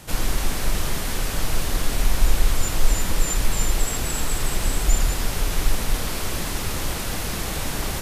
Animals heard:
Golden-crowned Kinglet